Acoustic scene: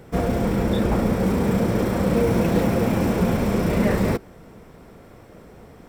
subway